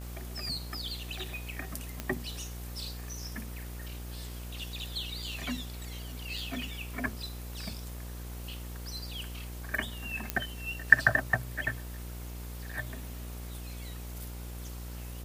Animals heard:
Mocking Cliff-Chat, White-headed Buffalo-Weaver